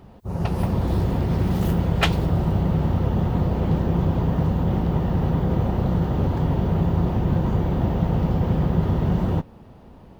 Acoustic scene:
bus